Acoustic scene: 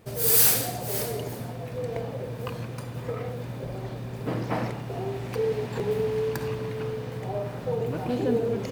restaurant